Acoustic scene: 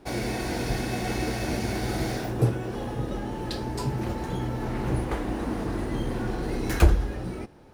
cafe